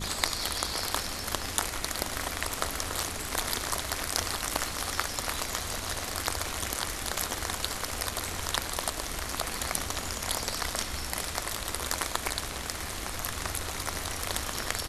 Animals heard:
Common Yellowthroat